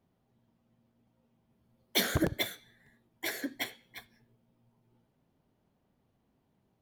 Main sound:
cough